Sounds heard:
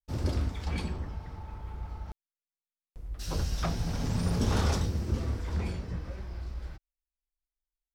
sliding door, train, rail transport, vehicle, door, domestic sounds and home sounds